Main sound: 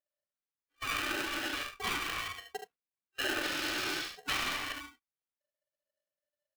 sigh